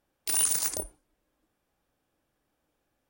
0014 Bottom Studs
Recordings of the Alexander Wang luxury handbag called the Rocco. Bottom studs
Alexander-Wang, Handbag, Hardware, Leather